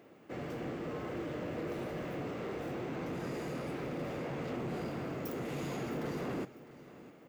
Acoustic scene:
subway